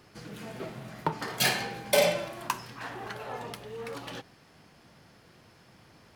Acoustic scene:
crowded indoor